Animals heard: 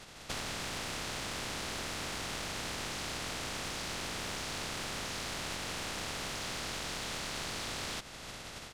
Least Flycatcher, Ovenbird